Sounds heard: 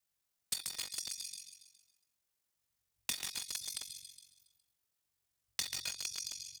shatter, glass